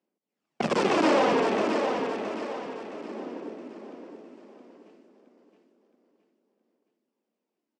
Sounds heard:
explosion